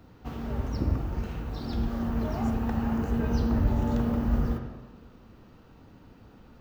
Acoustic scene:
park